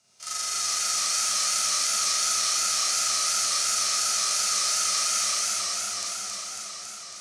tools sondornova mixing 1
SONDOR NOVA, a high speed 35 mm. cinema projector, running in a film sound mixing session (Barcelona). Recorded with MD MZ-R30 & ECM-929LT microphone.
cinema-projector, projector